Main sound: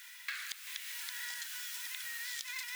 mosquito